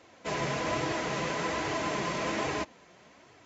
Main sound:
fan